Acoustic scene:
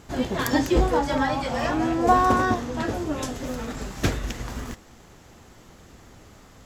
crowded indoor